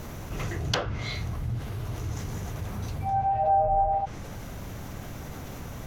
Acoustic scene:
elevator